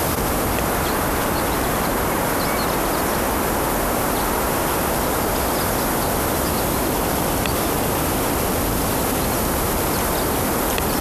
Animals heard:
Yellow-fronted Canary